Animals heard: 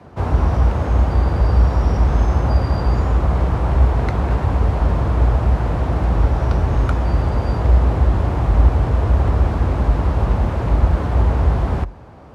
Black-throated Green Warbler